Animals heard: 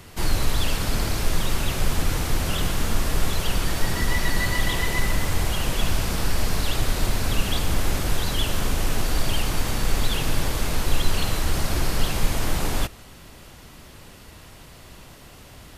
Black-throated Blue Warbler, Dark-eyed Junco, Pileated Woodpecker, Red-eyed Vireo